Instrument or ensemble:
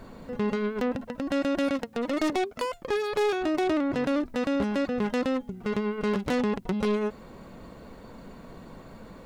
acoustic guitar